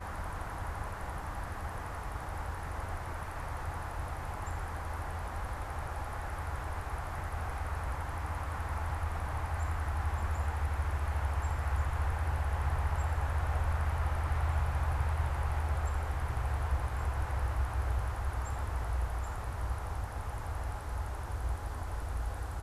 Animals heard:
Black-capped Chickadee